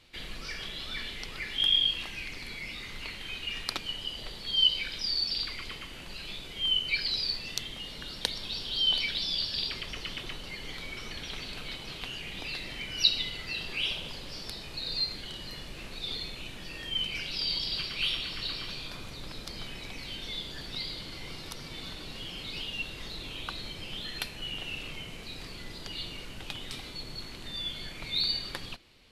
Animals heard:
Apapane, Hawaii Amakihi, Iiwi, Northern Cardinal, Omao